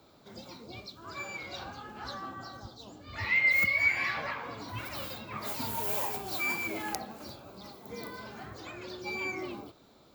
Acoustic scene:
residential area